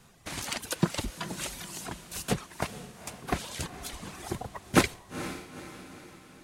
Rummaging in closet
clatter, objects, random, rumble